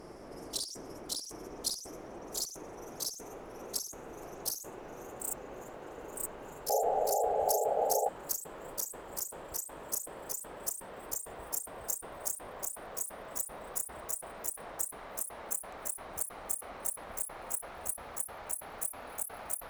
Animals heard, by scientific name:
Pholidoptera aptera